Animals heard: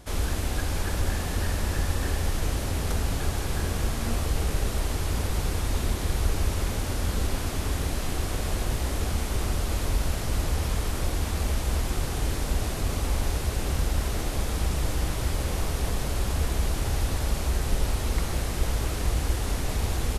Pileated Woodpecker